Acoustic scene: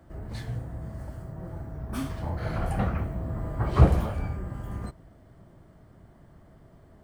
subway